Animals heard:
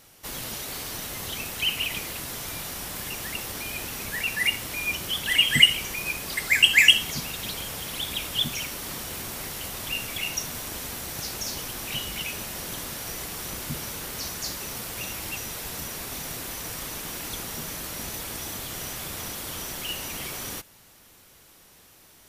Common Bulbul, White-browed Robin-Chat